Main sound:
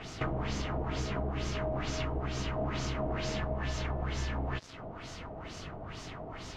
fan